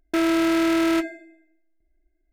Alarm-01-Long
Alarm to use with a loop